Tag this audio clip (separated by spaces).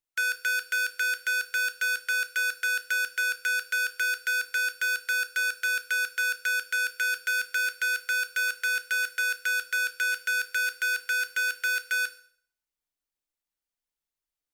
alarm digital error fuel glitch plane problem